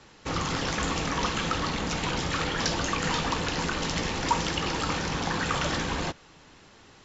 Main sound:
pump